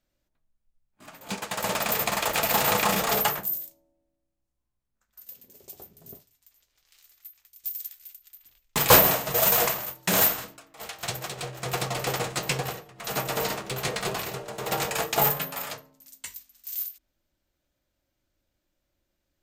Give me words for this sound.
Dragging a chain out of a sink
Recordings of a heavy chain being drug out of a kitchen sink. Pretty loud and sharp-sounding. Most of the brightness is around 14k if you want to EQ it out. Recorded with two Kam i2's into a Zoom H4N.
bright, chain, dark, drag, dungeon, freaky, holy-crap, kitchen-sink, long, loud, sharp